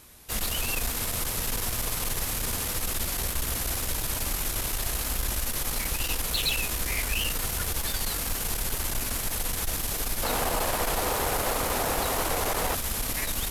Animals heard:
Eurasian Skylark, Hawaii Amakihi, House Finch, Red-billed Leiothrix